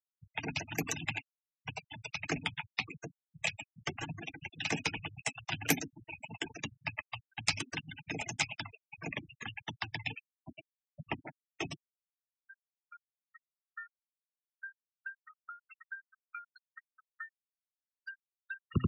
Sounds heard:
keyboard typing, phone ringing